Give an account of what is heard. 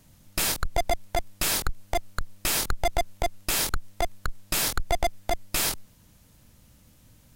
Casio pt-1 "rock 2" drum pattern
80s, retro, drumloop, casio, loop, pt1, rock